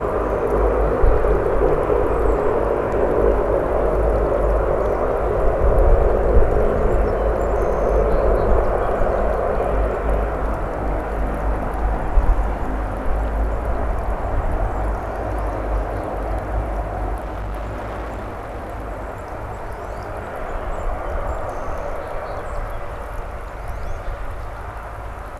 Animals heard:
Song Sparrow, Wood Duck